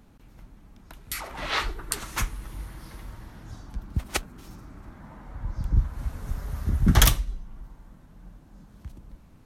opening and closing window
closing, opening, window